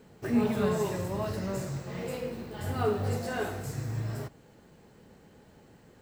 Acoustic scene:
cafe